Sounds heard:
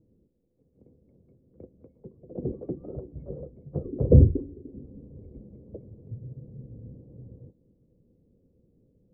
keychain